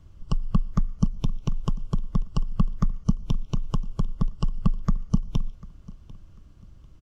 teeth chatering with some reverb